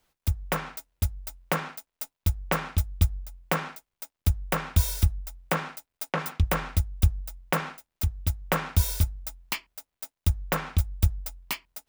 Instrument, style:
drum kit, rock